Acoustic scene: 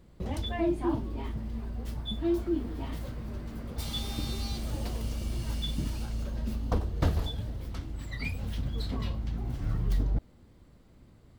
bus